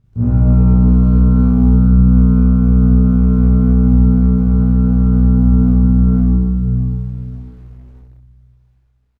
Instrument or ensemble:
contrabass